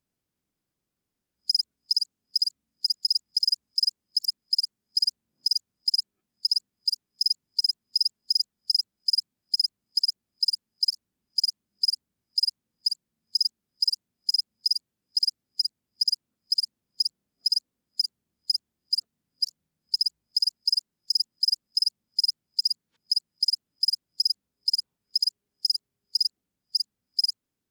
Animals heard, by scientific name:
Acheta domesticus